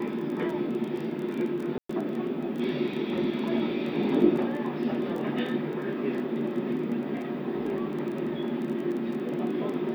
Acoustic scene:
subway